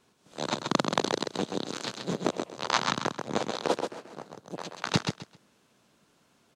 dhunhero cartoonstretch rubbingmiccover
I messed around with my microphone and rubbed its cover, and I had the idea to record it. So I did, and I made a stretchy-like sound effect.
cover, stretch, rub